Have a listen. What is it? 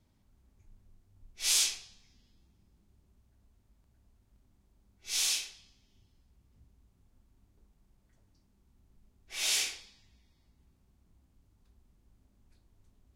Wet Hat Sounds
Other than cutting, slicing-- no effects were applied. Kind of a hi-hat sound.